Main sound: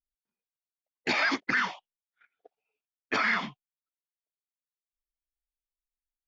cough